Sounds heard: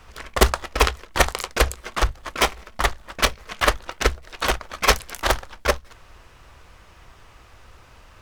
run